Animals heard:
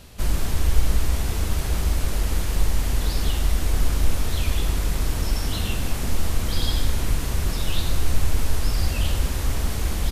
Red-eyed Vireo